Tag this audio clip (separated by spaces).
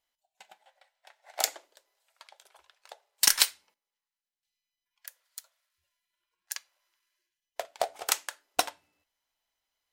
gun rifle reload weapon m4